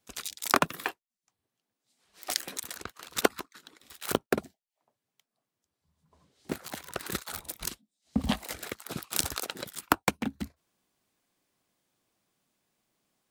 Cigarette box handling-shaking-dropping
Cigarette box handling, shaking (with 3 cigarettes in it), dropping, opening, pulling cigarette out, etc.